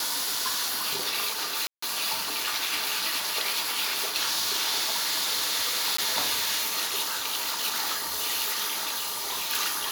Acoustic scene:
restroom